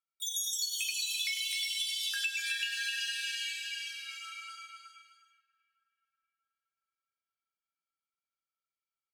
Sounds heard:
chime, bell